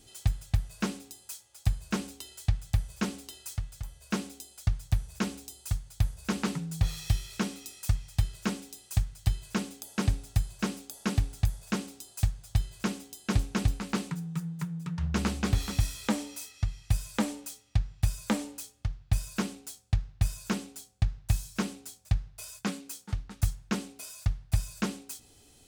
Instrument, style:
drum kit, jazz